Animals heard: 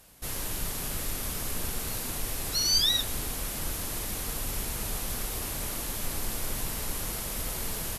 Hawaii Amakihi